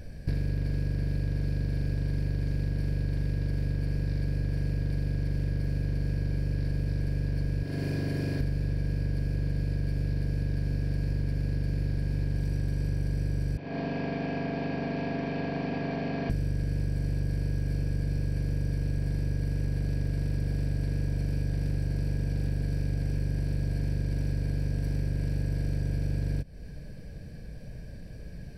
Refreg Start - long -stop
An old refrigerator starts, working and stops.